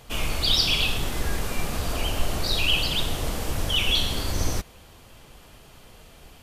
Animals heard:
Black-throated Green Warbler, Red-eyed Vireo, Wood Thrush